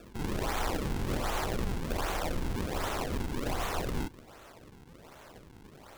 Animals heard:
Red-eyed Vireo